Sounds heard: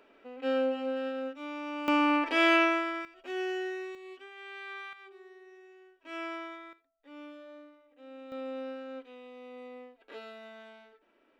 bowed string instrument, musical instrument, music